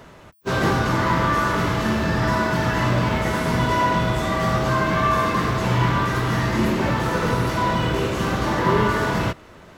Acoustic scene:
cafe